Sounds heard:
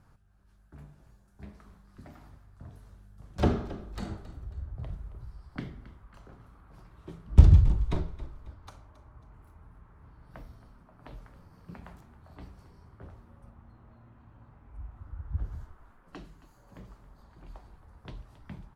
door open close, footsteps, light switch